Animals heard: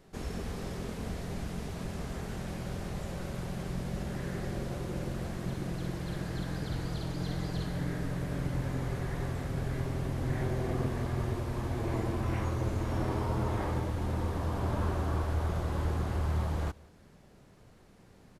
Brown Creeper, Ovenbird